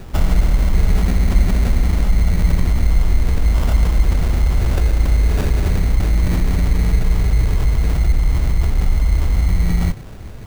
Helicopter flying over a backyard in town, so not much notice before of it coming.
field-recording, plane, helicopter